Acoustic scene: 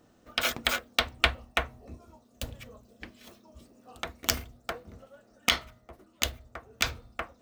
kitchen